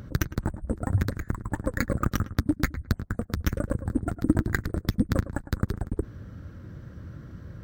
Robotic Noises 1
Basically some robotic noises